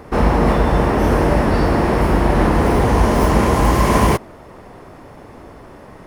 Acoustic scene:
subway station